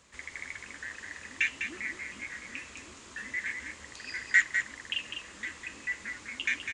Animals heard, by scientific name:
Boana bischoffi, Dendropsophus minutus, Leptodactylus latrans, Sphaenorhynchus surdus